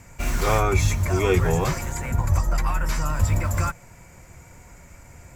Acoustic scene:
car